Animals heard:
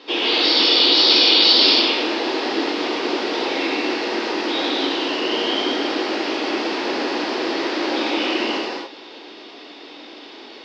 Common Yellowthroat, Eastern Wood pewee, Red-eyed Vireo